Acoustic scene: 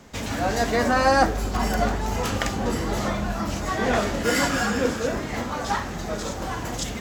restaurant